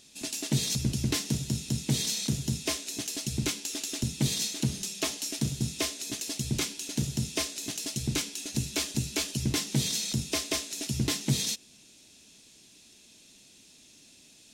rushed mirror.R
amen loop with a lot of crashes just made it quick for a bassline as an example for someone....